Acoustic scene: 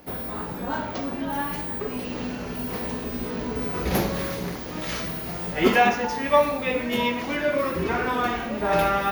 cafe